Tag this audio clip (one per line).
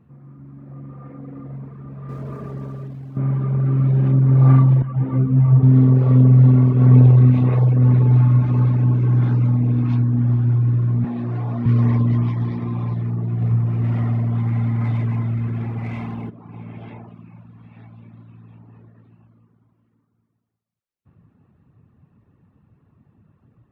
aviation
aeroplane
plane